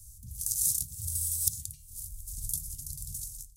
A pile of garbage got flipped.